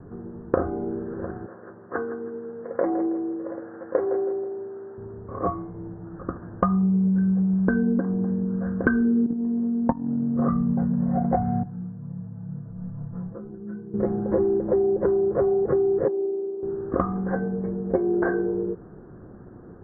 kalimba
yvan salomone
african, metallic